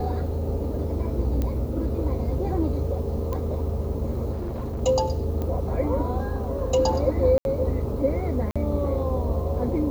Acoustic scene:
car